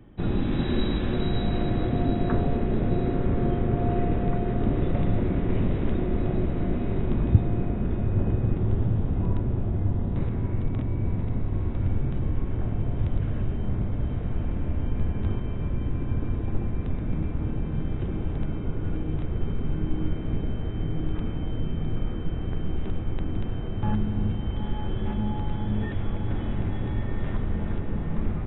derelict-spaceship
Strange sci-fi ambience, lot's of details. Perhaps an old derelict spaceship slowly coming back to life?
alone, darkness, robot, space, spaceship, station